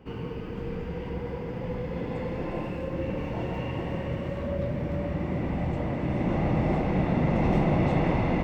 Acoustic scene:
subway